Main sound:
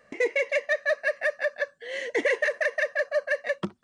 laughter